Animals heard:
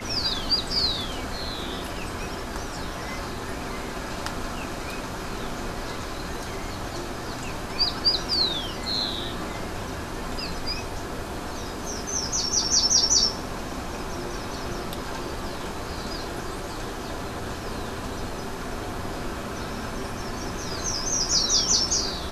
Common Tody-Flycatcher, Rufous-collared Sparrow, Slate-throated Redstart, Yellow-backed Oriole